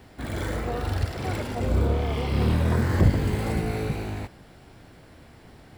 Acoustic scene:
residential area